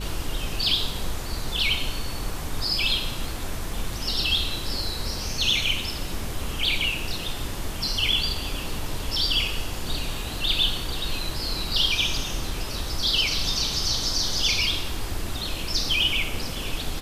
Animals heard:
Black-throated Blue Warbler, Eastern Wood pewee, Ovenbird, Red-eyed Vireo